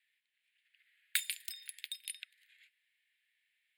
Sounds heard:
shatter, crushing, glass